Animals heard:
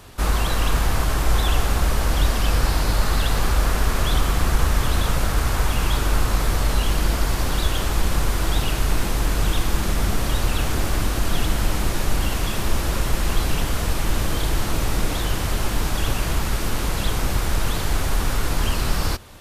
Black-throated Blue Warbler, Pine Warbler, Red-eyed Vireo